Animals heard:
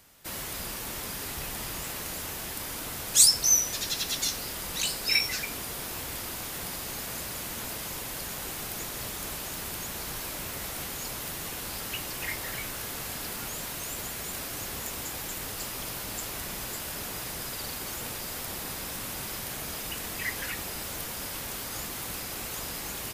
African Gray Flycatcher, Common Bulbul, Red-cheeked Cordonbleu